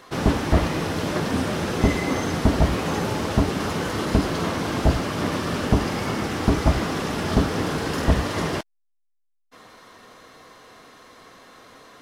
The escalator at Sainsbury's. Recorded with a Zoom H1n on location.